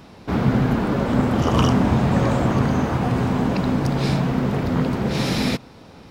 Please Excuse the sirens and me cursing about the sirens in the background
Recorded on a Zoom H4N Pro with a Rode NTG3
The best take I thought was the last one